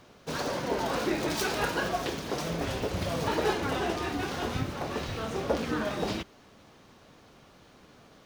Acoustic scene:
subway station